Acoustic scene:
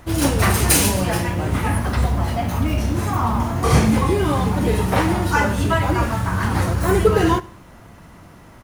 restaurant